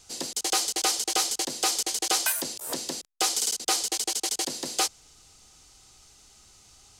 - REC 190bpm 2020-08-23 02.25.15
beats, amen, loops